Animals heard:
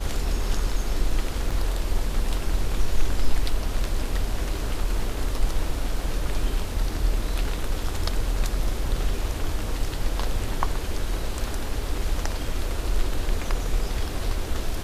American Redstart, Black-and-white Warbler